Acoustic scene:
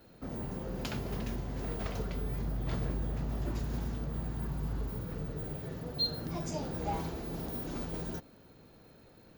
bus